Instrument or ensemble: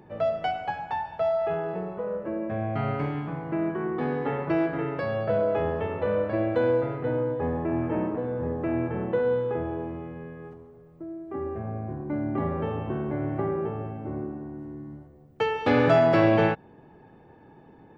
solo piano